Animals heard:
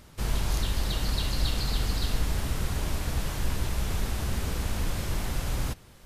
Ovenbird